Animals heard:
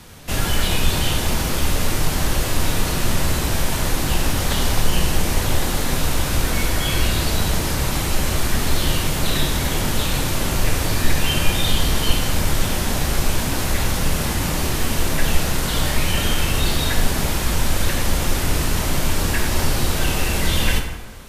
Blue-headed Vireo, Hermit Thrush